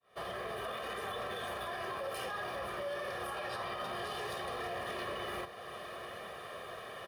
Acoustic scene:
crowded indoor